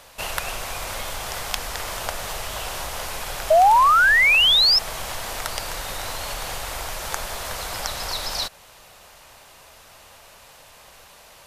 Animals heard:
Eastern Wood pewee, Great Crested Flycatcher, Ovenbird